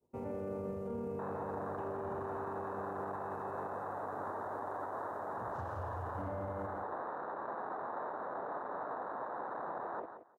Piano Classical Duo
Two songs I regularly play on my PC setup: M-AUDIO KEYSTATION 49/EZKeys Piano